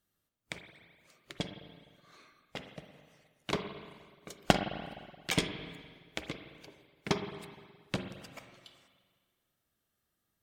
Footsteps-Step Ladder-Metal-03
This is the sound of someone stepping/walk in place on a metal step ladder. It has a sort of flimsy metal walkway sound too it.
ladder, Run, Walk, Footstep, walkway, Step, metal, step-ladder